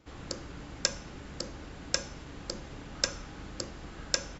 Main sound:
valve